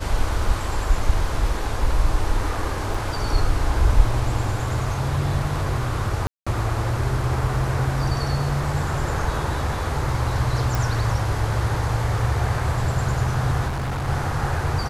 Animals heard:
Black-capped Chickadee, Red-winged Blackbird, Yellow Warbler